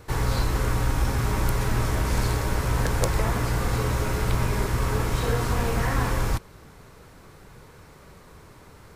Trying to record something, not happening.